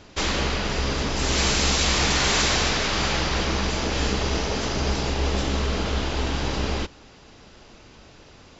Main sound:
fan